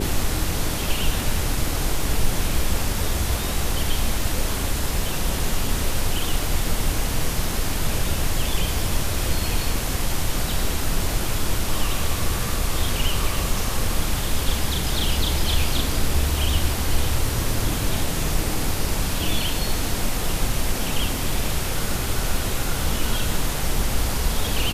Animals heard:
Black-throated Green Warbler, Ovenbird, Red-eyed Vireo